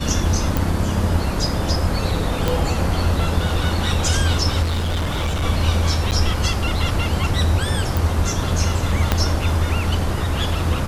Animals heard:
Great Kiskadee, Rufous-capped Warbler